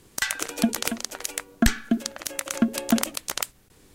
soundscape HD Tom&Jacob
Tom & Jacob made this Soundscape using their own mySounds and the mySound from David & Judith in Barcelona and Segyid in Belgium.
cityrings, humphry-davy, Jacob, soundscape, Tom, UK